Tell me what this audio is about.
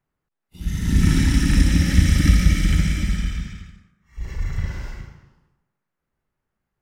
Deep Monster Growl
Multiple layers of downpitched vocals, recorded via Rode NT2A -> Focusrite Liquid Saffire 56.
Editing and Mixing in Ableton Live 9.
beast, creature, deep, demon, growl, growling, monster, roar, scary, snarl, sub